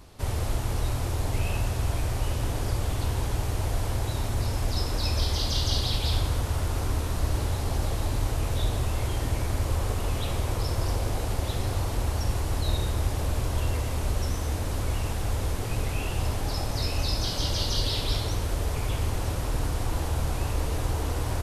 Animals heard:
Gray Catbird, Great Crested Flycatcher, Northern Waterthrush